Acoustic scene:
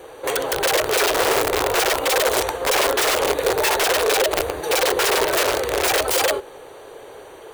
crowded indoor